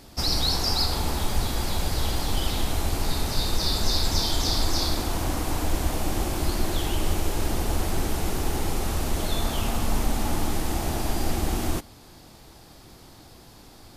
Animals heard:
Blue-headed Vireo, Common Yellowthroat, Ovenbird